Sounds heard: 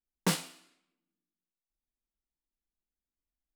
snare drum, drum, percussion, musical instrument, music